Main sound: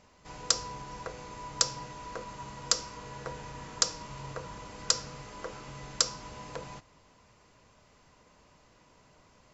valve